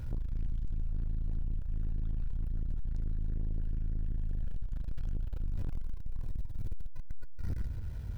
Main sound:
mosquito